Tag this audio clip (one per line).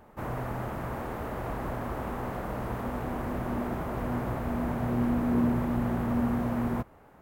night
plane